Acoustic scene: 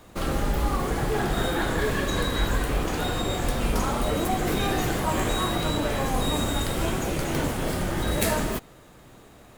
subway station